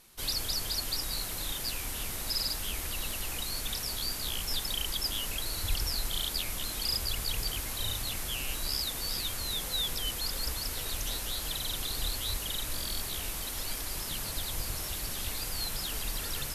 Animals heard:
Eurasian Skylark, Hawaii Amakihi